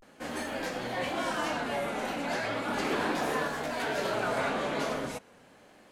This recording is done with the roalnd R-26 on a trip to barcelona chirstmas 2013.